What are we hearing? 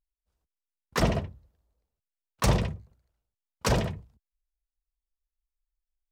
Volkswagen Golf II 1.6 Diesel Foley Door Damaged Close Mono
This sound effect was recorded with high quality sound equipment and comes from a sound library called Volkswagen Golf II 1.6 Diesel which is pack of 84 high quality audio files with a total length of 152 minutes. In this library you'll find various engine sounds recorded onboard and from exterior perspectives, along with foley and other sound effects.
vehicle, foley, diesel, close, golf, door